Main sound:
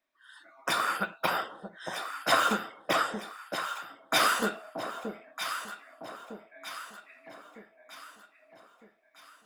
cough